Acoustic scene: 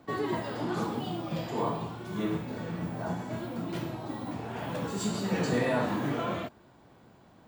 crowded indoor